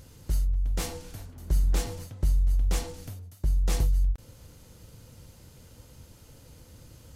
Breaks Fat Hammer Beat 04
big beat, dance, funk, breaks